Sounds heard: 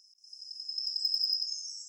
chirp and tweet, bird vocalization and bird call and bird song, bird, wild animals, animal